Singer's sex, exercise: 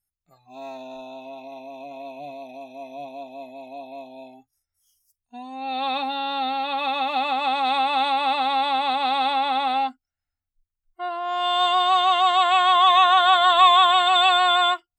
male, long tones